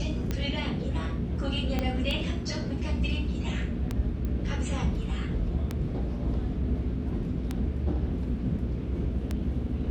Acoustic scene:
subway